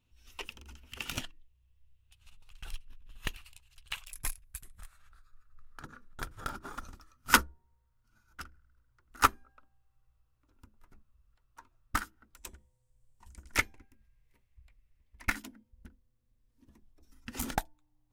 cassette tape deck open, close +tape handling
cassette, close, deck, open, tape